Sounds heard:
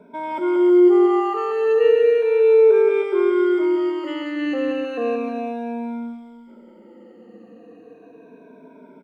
wind instrument and woodwind instrument, musical instrument, music